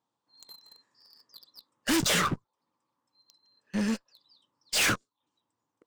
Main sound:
sneeze